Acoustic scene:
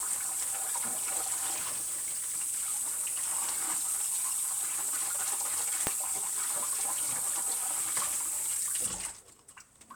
kitchen